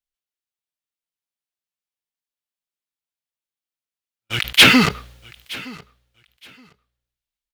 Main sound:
sneeze